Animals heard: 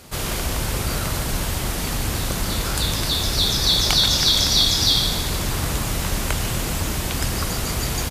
Ovenbird, Unknown